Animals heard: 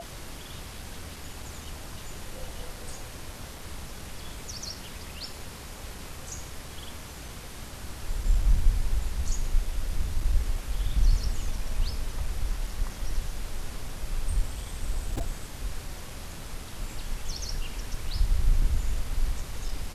House Wren, Rufous-capped Warbler